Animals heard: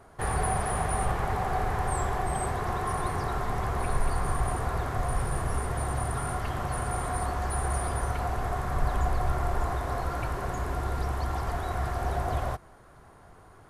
American Goldfinch, Tufted Titmouse